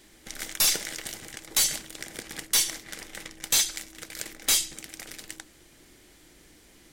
A fire with a blacksmith hammering on an anvil